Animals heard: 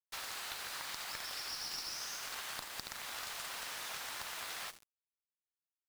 Black-throated Blue Warbler